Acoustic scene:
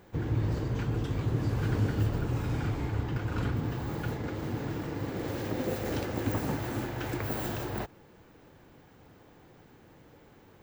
bus